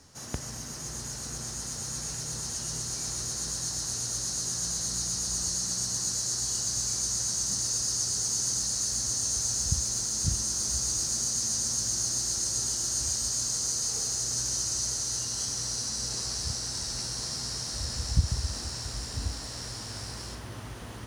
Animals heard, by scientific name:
Neotibicen linnei